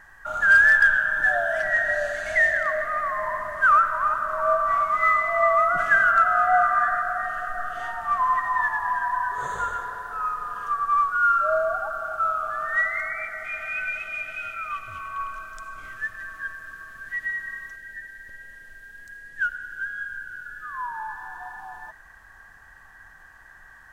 spooky whistling
Different human whistling layers overlapping each other with an echo effect.